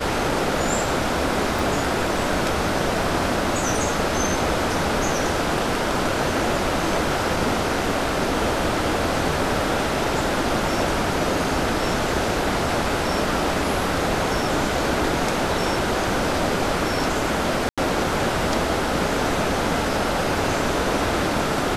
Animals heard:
Buff-throated Saltator